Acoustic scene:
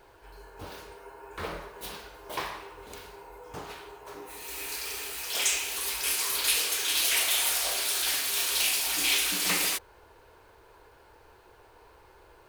restroom